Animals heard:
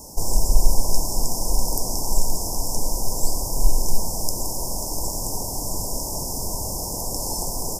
Unknown